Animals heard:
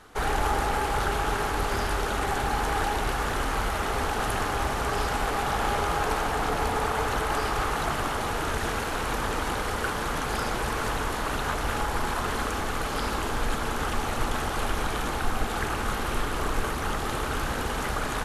American Woodcock